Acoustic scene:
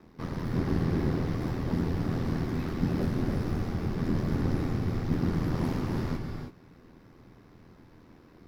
subway